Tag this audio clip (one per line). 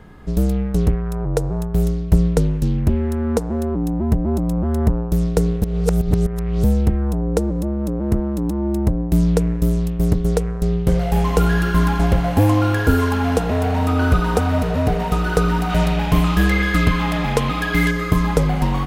120bpm
Bb
loop
minor
music
reasonCompact